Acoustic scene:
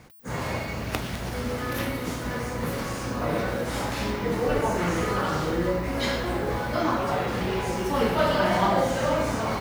cafe